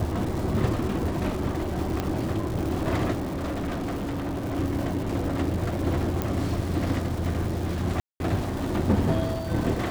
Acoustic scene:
bus